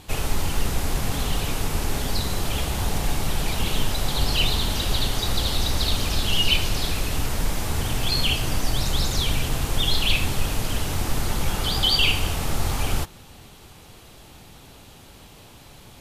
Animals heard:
Chestnut-sided Warbler, Ovenbird, Red-eyed Vireo